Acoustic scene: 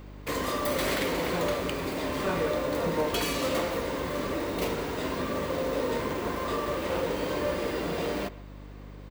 restaurant